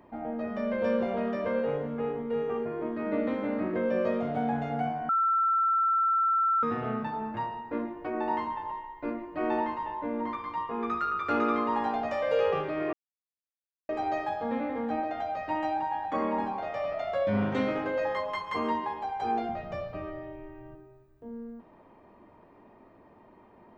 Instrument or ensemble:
solo piano